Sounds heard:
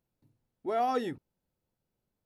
speech, human voice